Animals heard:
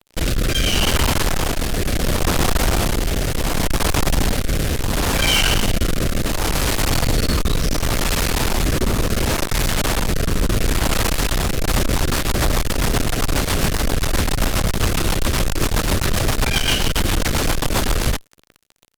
Black-throated Green Warbler, Blue Jay